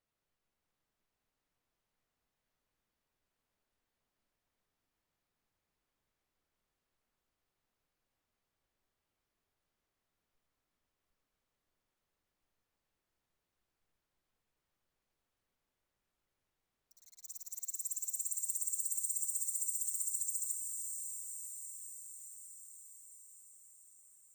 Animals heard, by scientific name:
Pholidoptera littoralis